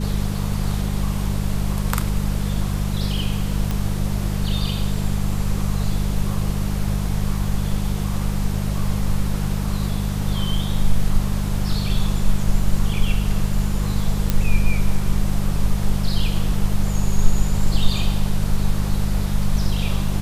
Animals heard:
Eastern Chipmunk, Northern Parula, Ovenbird, Red-eyed Vireo